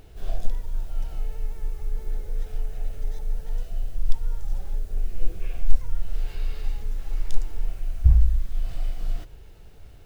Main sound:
mosquito